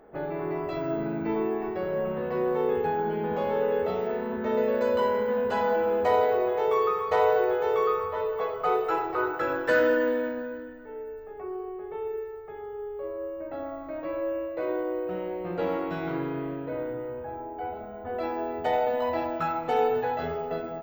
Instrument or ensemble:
solo piano